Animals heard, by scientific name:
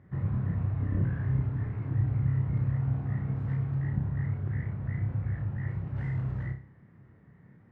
Neocurtilla hexadactyla